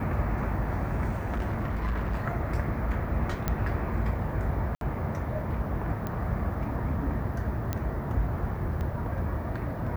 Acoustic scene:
residential area